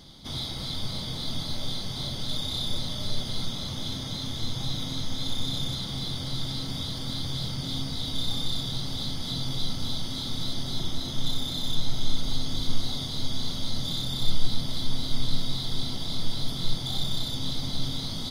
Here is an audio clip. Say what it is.
Ambience - outdoors at night, suburban, with crickets
Recording of general outdoor ambience with crickets chirping and various distant sounds such as heating and air systems running and car traffic.
ambiance, ambience, ambient, background-sound, crickets, field-recording, foley, general-noise, nature, night, outdoors, suburban